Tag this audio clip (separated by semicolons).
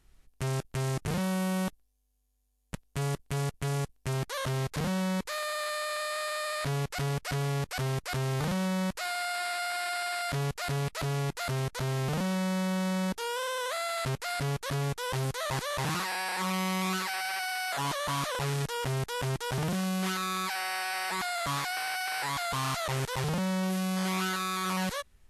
riff; lead; circuit; loop; stylophone; bent; synth; glitchy; bending; phrase; feedback; hard; line; 130bpm; twisted; nasty; distortion; dry